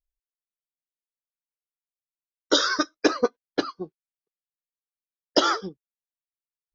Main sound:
cough